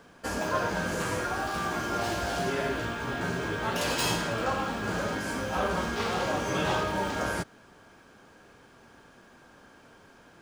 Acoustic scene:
cafe